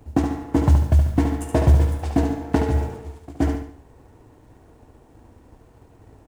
LoFi Djembe Grooves I made, enjoy for whatever. Just send me a link to what project you use them for thanks.
LoFi, Djembe, Acoustic